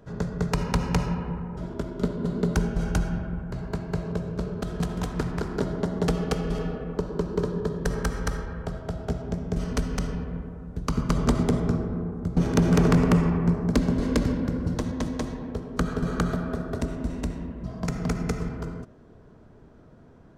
An ominous drum beat - the Goblin Tribe.
beating, drums, music, tribal